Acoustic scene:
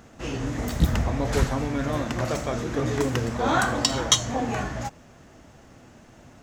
restaurant